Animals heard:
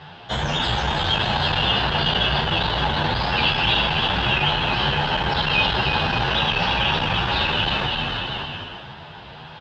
Black-and-white Warbler, Northern Parula, Red-eyed Vireo